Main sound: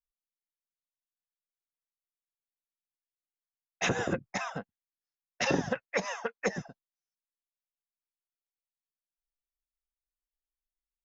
cough